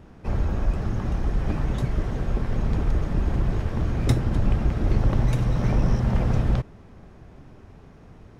SUV DIRT ROAD POV
Recording of a SUV passing a dirt and rocky road with lots of rattling. Recorded with the mic going out the window. Exterior night with faint crickets in the background.
Sound Devices 744T
Sanken CS3 E